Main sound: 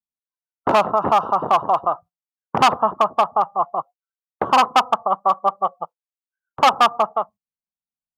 laughter